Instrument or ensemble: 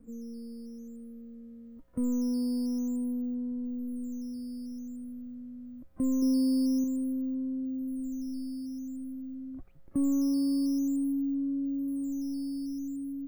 electric guitar